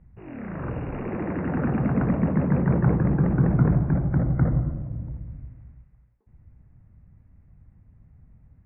Strange engine failure 01
This sound is created from creaky sound recorded by Sony IC Recorder by apply Delay:
Delay tipe: boucing ball
Delay level per echo: -1,00 dB
Delay time: 0,001
Pitch change effect: pitch/tempo
Pitch change per echo: 1,000
Number of echoes: 30;
and Pitch/speed -85% and +25%